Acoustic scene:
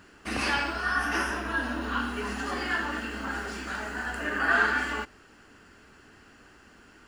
crowded indoor